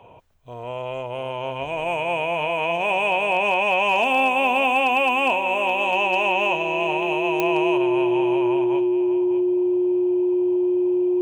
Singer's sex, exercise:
male, arpeggios